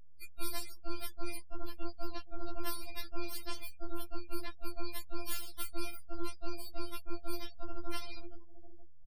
Drum pattern played on e-drums, in the fashion of industrial metal, with double kick